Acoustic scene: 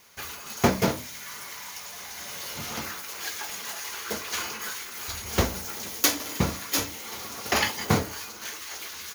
kitchen